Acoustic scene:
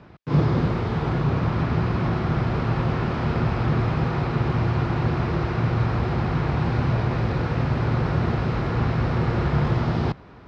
subway